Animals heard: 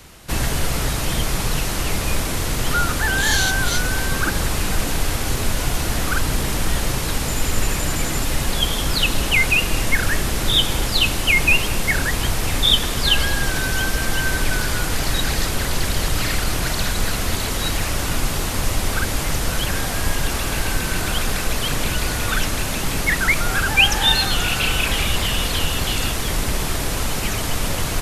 Pygmy Batis, Somali Tit, Spotted Morning-Thrush